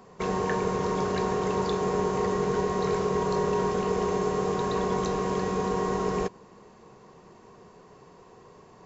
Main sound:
pump